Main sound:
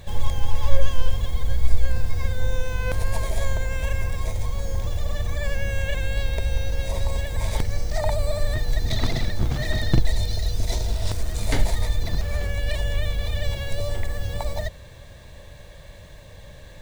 mosquito